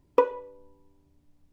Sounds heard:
bowed string instrument, musical instrument, music